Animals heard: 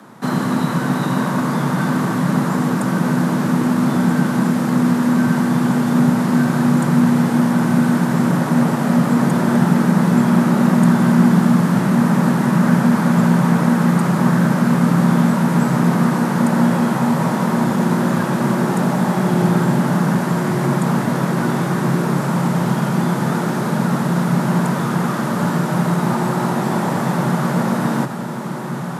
Blue Jay